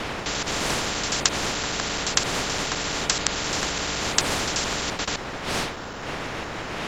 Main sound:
valve